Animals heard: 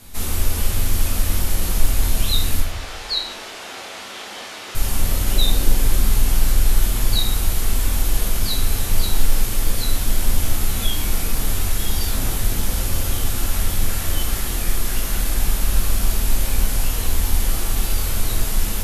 Erckel's Francolin, Hawaii Amakihi